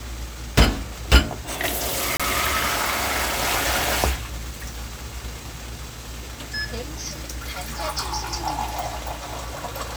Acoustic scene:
kitchen